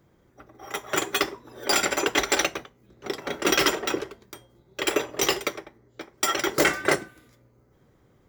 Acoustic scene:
kitchen